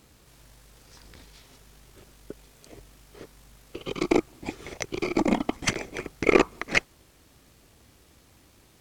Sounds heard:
tools